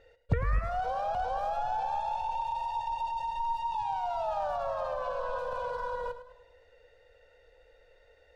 air raid.R
the classic air raid siren with a little delay on it.